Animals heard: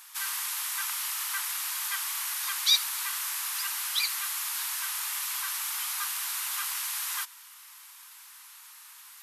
Erckel's Francolin, Hawaii Amakihi